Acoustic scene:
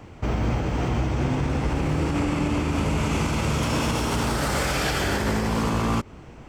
street